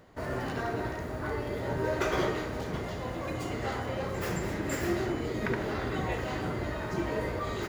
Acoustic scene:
cafe